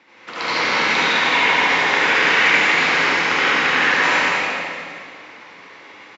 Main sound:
pump